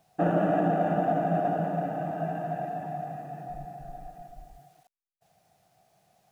Eerie Landscape Background Sound
This is a background sound for a creepy landscape imaging.
soundscape, creepy, background